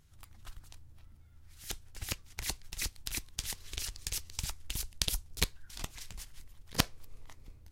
playing cards
I couldn't find exactly the "card playing" subtleties I was looking for, so I ended up having to record my own and figured others might find this useful. Contains shuffling, dealing, cutting, and other card "ambiance", so to say.
deal, playing-cards, shuffling